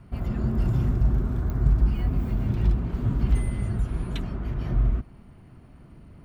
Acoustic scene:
car